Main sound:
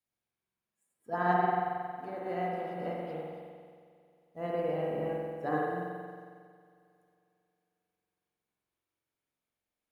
sigh